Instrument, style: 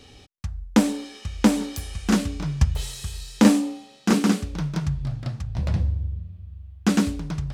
drum kit, rock